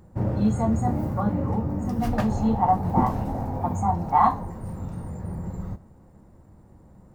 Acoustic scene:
bus